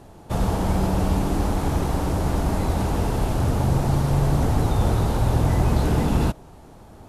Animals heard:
Red-winged Blackbird